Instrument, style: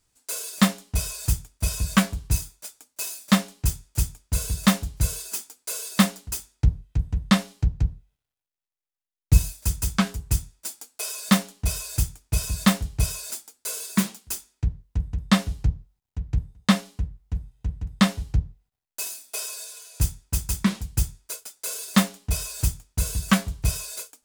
drum kit, hiphop